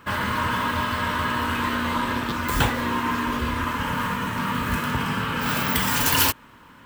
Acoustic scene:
restroom